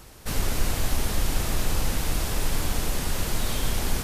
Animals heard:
Blue-headed Vireo